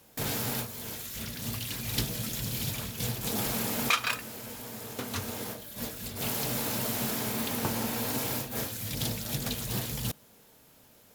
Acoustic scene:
kitchen